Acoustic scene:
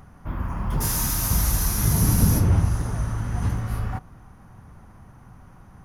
bus